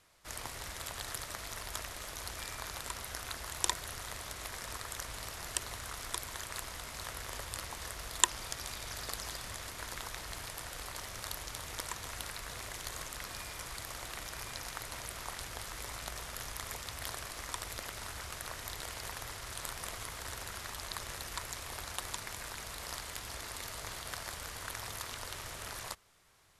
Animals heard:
Ovenbird